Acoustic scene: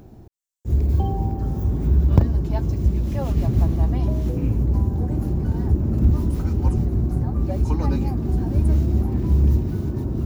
car